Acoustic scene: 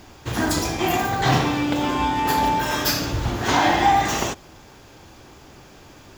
cafe